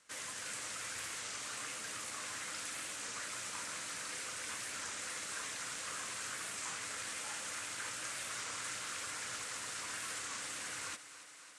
Shower Running Continous
Shower running at medium pressure.
water, bathroom, shower, reverb